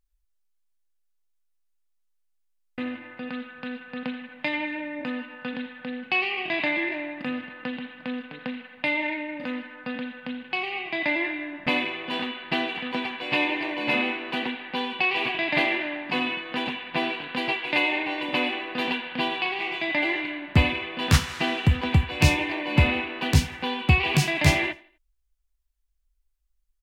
This is simple live improvisation with help Abletone live, where I played on my electric guitar. Recorded some guitars, bass, and drums loops for accompaniment, and use distortion electric guitar for a solo-lead party.
Look like some types of funk or electric dynamic music, I don`t know how is the right name of this genre. It will suit like a soundtrack for your different needs or background music for your podcasts. Enjoy:)